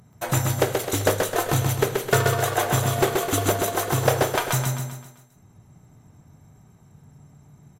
Ayoub-Zar 100
diffrent type of Percussion instrument of darbouka :
ayyoub/darij/fellahi/malfuf/masmudi-kibir/masmudi-sagir/rumba-.../Churchuna/Dabkkah/Daza/